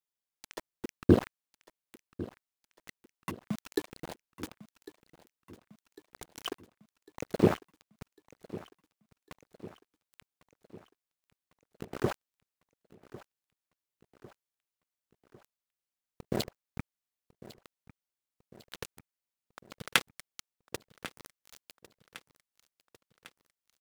Water, Drinking, Swallow